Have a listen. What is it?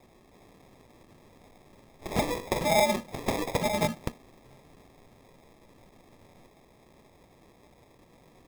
SWING:SEE-SAW
This is the sound of a see saw moving.
see-saw, light, lamp, swing, moving, seesaw, metal